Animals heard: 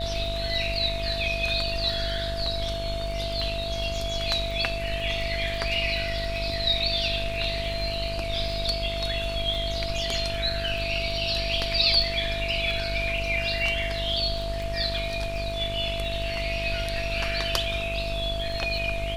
Hawaii Amakihi, Iiwi, Red-billed Leiothrix, Warbling White-eye